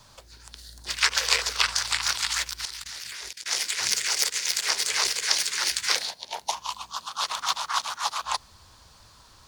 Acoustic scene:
restroom